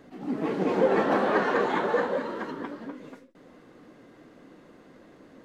More Amusing
A stereo recording of audience laughter during a performance at a small venue. Zoom H2 front on-board mics.